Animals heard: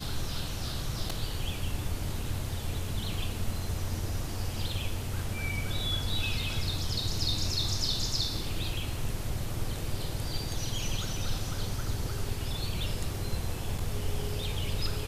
American Crow, Hermit Thrush, Ovenbird, Red-eyed Vireo